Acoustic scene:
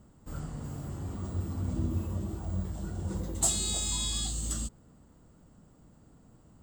bus